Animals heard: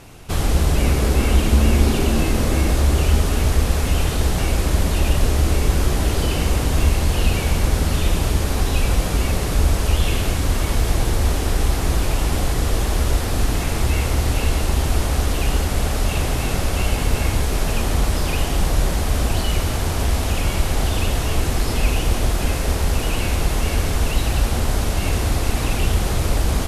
Red-eyed Vireo, White-breasted Nuthatch